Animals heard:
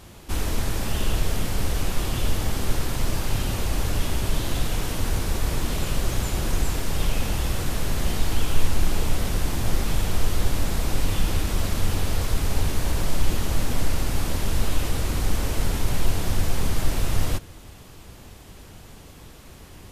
Blackburnian Warbler, Red-eyed Vireo